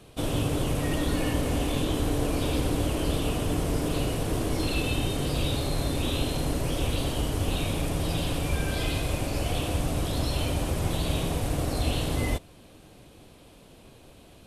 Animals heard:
Red-eyed Vireo, Wood Thrush